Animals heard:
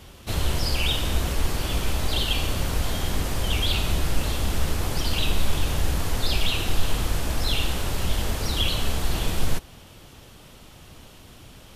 Red-eyed Vireo